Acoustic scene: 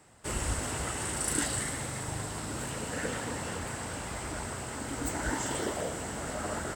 street